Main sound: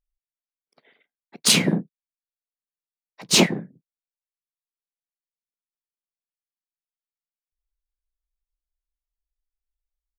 sneeze